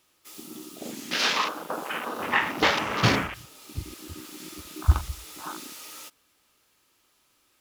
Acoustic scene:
restroom